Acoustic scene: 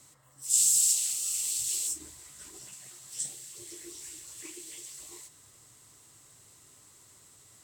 restroom